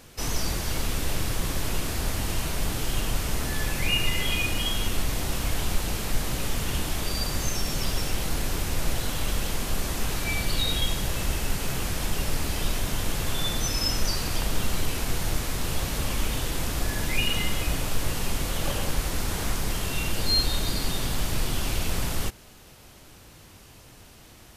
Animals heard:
Hermit Thrush